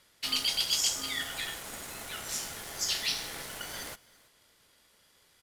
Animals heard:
Gray Catbird, Red-winged Blackbird